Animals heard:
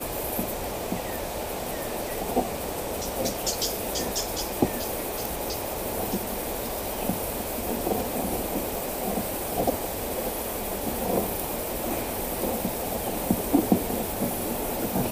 African Emerald Cuckoo, Collared Sunbird